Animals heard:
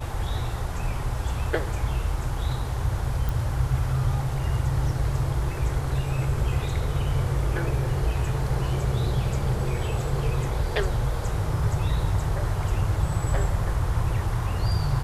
Cedar Waxwing, Eastern Towhee, unidentified bird